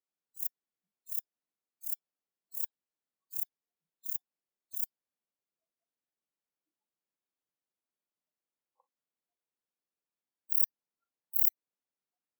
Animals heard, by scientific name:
Pterolepis spoliata